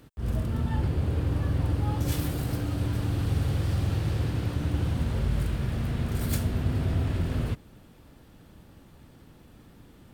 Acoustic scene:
bus